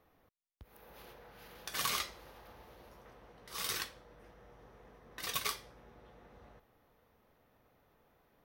Grater slide
Sliding up and down a cheese grater with a spoon
Cheese, Slide, Grater